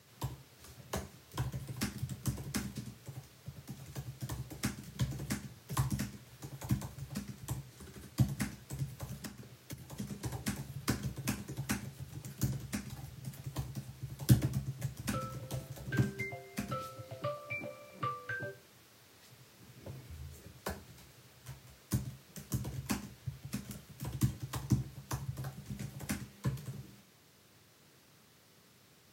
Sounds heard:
keyboard typing, phone ringing